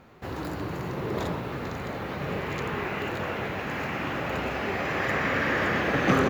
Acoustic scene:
street